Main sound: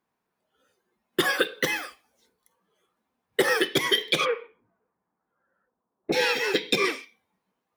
cough